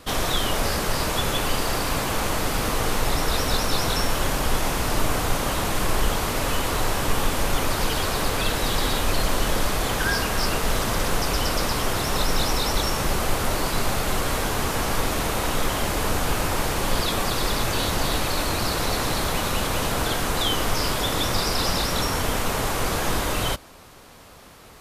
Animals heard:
Dusky Flycatcher, Green-tailed Towhee, Mountain Quail, Yellow-rumped Warbler